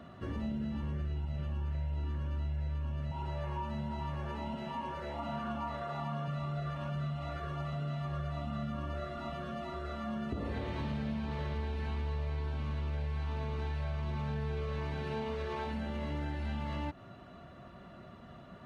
Tension building intro
A little tension build-up I made for a friend of mine
Classical, Intro, Orchestral, String, Strings, Tension, Timpani, Violin